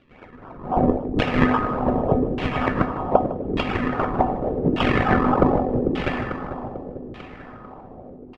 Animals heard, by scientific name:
Dendropsophus minutus, Dendropsophus nanus, Elachistocleis matogrosso, Leptodactylus elenae, Phyllomedusa sauvagii, Physalaemus albonotatus, Physalaemus nattereri